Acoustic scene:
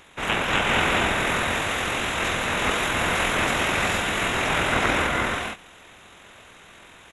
crowded indoor